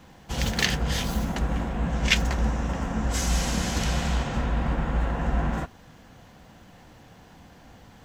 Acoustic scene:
residential area